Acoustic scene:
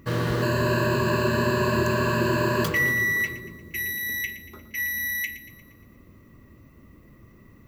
kitchen